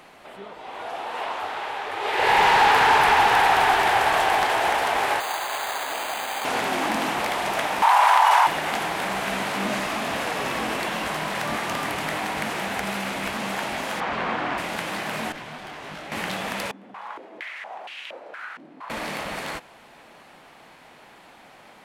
Football Crowd - Goal- Cheer - Southampton Vs Hull at Saint Mary's Stadium
Recorded at Southampton FC Saint Mary's stadium. Southampton VS Hull. Mixture of oohs and cheers.
Boo, Cheer, Football, Football-Crowd, Large-Crowd, Southampton-FC, Stadium